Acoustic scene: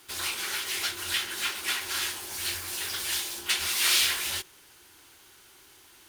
restroom